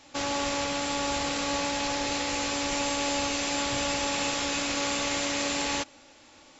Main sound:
fan